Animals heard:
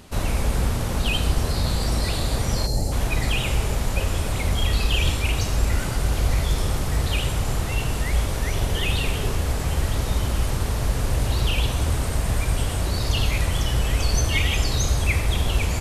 Common Yellowthroat, Gray Catbird, Red-eyed Vireo